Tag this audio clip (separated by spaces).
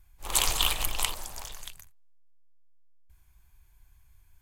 bathroom cloth fabric onto poured